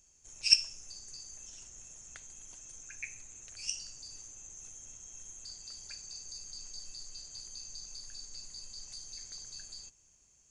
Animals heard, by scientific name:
Dendropsophus minutus, Dendropsophus nanus, Leptodactylus podicipinus